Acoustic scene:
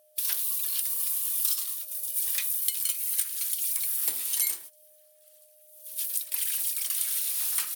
kitchen